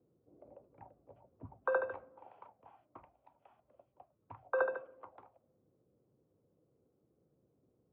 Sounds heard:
keyboard typing, phone ringing